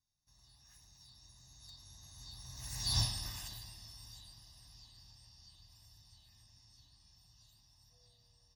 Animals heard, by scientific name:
Neotibicen pruinosus